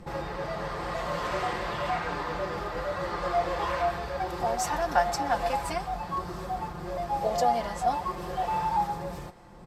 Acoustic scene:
car